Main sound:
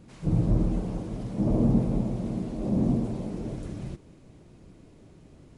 thunder